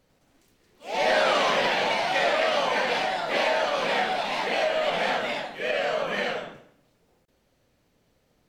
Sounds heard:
crowd, singing, human group actions, human voice